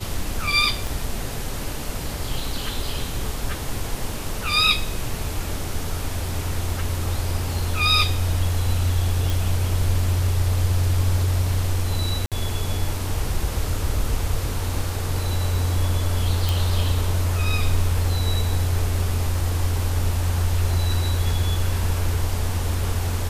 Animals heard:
Black-capped Chickadee, Blue Jay, Mourning Warbler